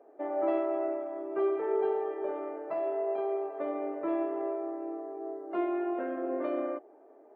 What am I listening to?
Long record-tapeish reverberated piano sequence repeated 2-point-sth times.
Piano & reverberation by my Casio synth. Tempo isn’t accurate.